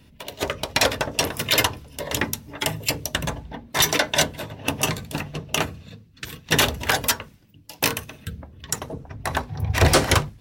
Some Foley i did for a tv-production.
For professional Sounddesign/Foley just hit me up.